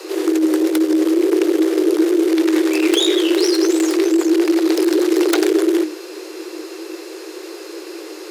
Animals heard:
Ovenbird, Swainson's Thrush